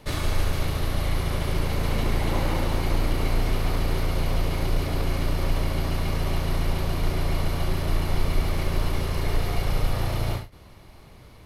Car starting, recorded from garage
A car being started. It was recorded from outside the car, standing in the garage. I believe the make is a Volvo V70 but I'm not entirely sure as it is not my car.
engine, vehicle